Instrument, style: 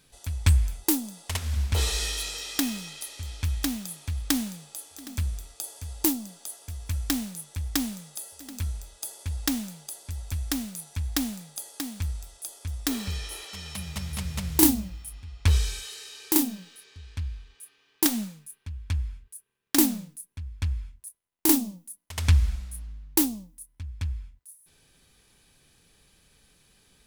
drum kit, rock